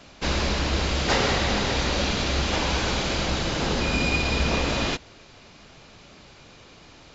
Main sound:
fan